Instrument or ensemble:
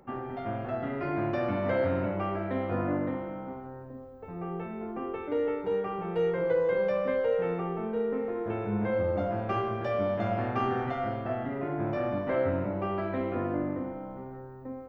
solo piano